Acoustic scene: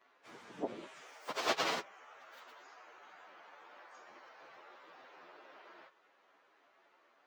residential area